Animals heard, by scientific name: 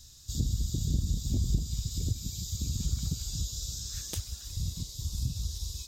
Psaltoda plaga